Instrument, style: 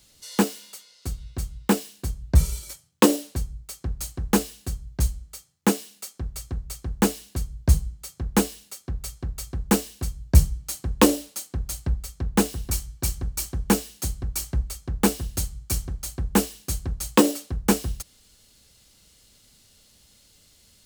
drum kit, rock